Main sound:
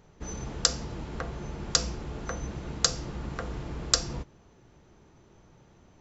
valve